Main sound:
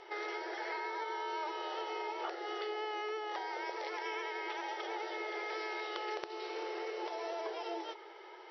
mosquito